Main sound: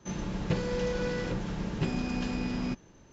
slide rail